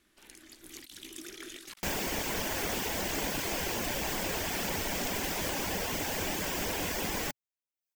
Running water in a small sink at various speeds and intensities. Then filling up my hands with water and allowing it to splash down as if I were washing my face.
hands, wet, wash, porcelain, water, splash, face, running, sink, washing